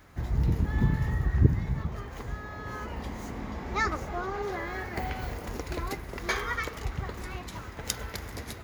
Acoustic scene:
residential area